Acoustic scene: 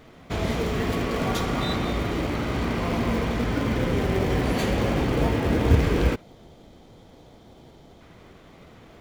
subway station